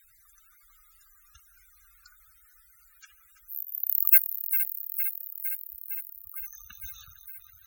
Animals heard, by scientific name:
Poecilimon obesus